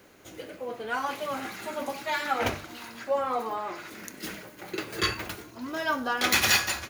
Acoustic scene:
kitchen